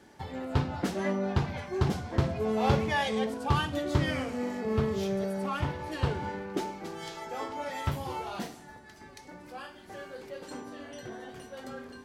Primary school orchestra tuning up before their Christmas concert. You can hear violins, drums, saxaphone etc and the music teacher (English accent) telling them what to do. The piano comes in about half way through and gently starts to play O Come All Ye Faithful